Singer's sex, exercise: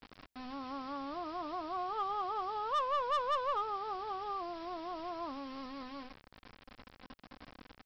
female, arpeggios